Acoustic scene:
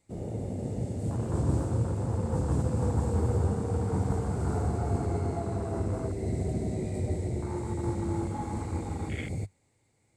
subway station